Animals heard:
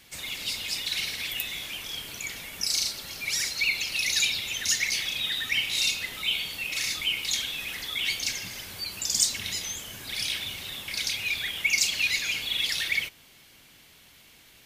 White-browed Robin-Chat